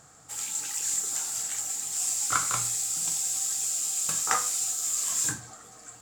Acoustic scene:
restroom